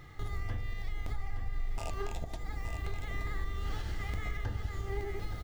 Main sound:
mosquito